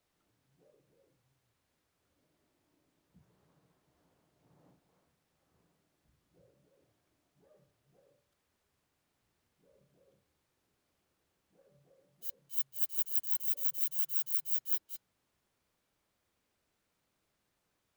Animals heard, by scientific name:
Phaneroptera falcata